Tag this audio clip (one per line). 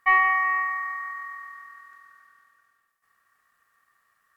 acoustic
asp-course
guitar
mediator
nylon-guitar
oneshot
single-notes
slide